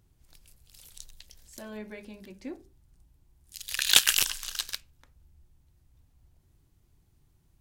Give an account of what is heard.
Celery braking with condenser mic in studio